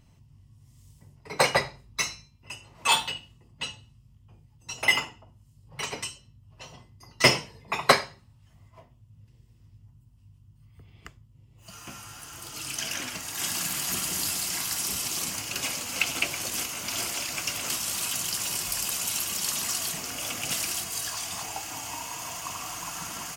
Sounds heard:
cutlery dishes, running water